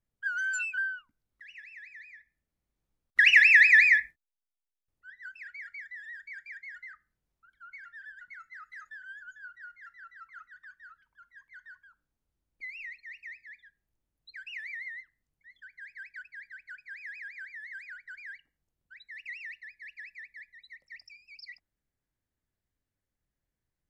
Bird Water Whistle
Making noises with a whistle filled with water. Recorded with a Zoom H2
flute, instrument, music, musical, warble, warbling, water, whistle